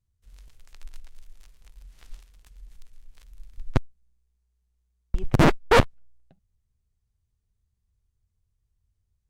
various sounds of a record player
The record trying to play while the needle protector is down.The sound of the needle being dropped.A quick old sounding bit of music.Another version of a roecrd scratch.